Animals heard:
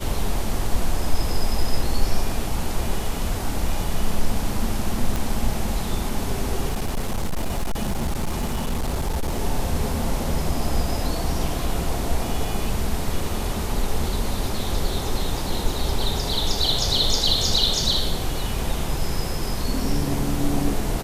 Black-throated Green Warbler, Ovenbird, Red-breasted Nuthatch